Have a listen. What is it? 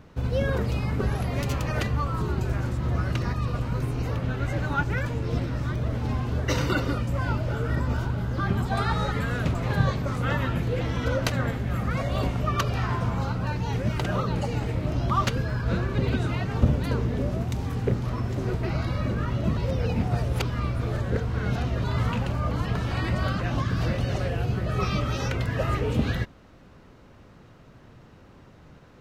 Kids Playing In Park in Springtime
recorded in Toronto Canada